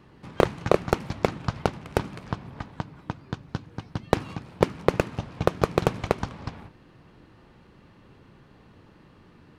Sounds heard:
fireworks, explosion